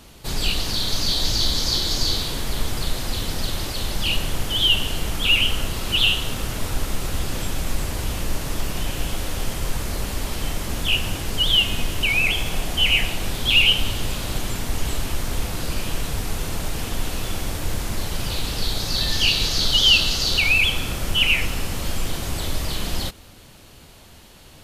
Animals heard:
Ovenbird, Red-eyed Vireo, Scarlet Tanager